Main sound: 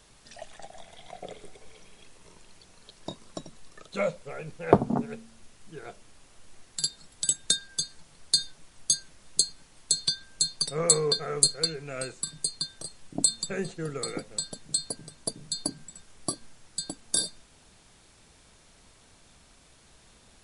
laughter